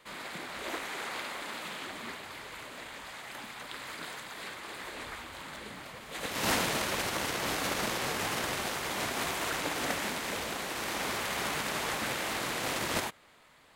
Montrose beach
This recording was made on a sunny day in April on the east coast of Scotland at a place called Montrose, using the Sony HiMD MiniDisc Recorder MZ-NH 1 in the PCM mode and the Soundman OKM II with the A 3 Adapter.
binaural, field-recording, oceansurf, scotland, waves